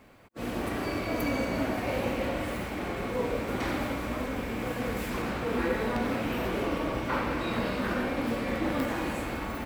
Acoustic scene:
subway station